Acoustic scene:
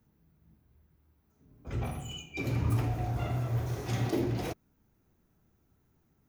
elevator